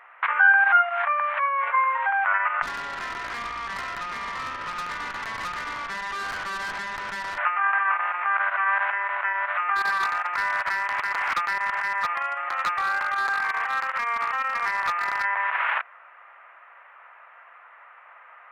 Blues for the masses 06 B
Jazz or blues piano samples.
classical, jazz, piano